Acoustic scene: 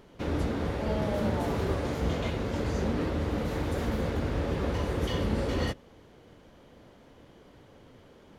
restaurant